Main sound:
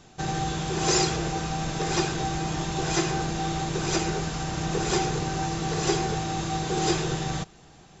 slide rail